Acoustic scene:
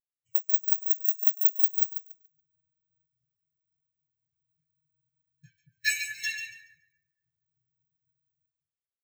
kitchen